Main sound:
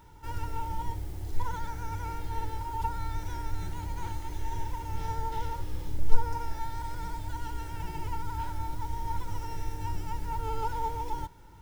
mosquito